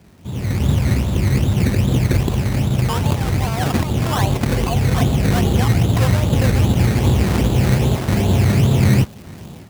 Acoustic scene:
car